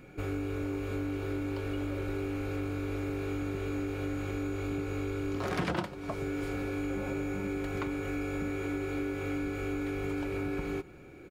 fridge open and close with hum
A fridge door being opened and closed, the fridge is humming too.
food, fridge